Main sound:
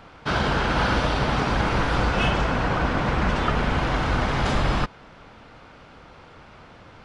horn honk